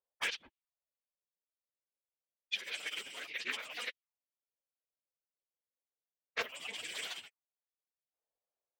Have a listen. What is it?
Actual Pro Tools recording of cueing a Digibeta machine